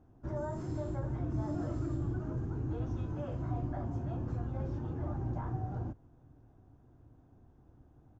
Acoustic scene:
subway